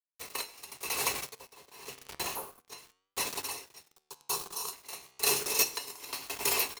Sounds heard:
cutlery dishes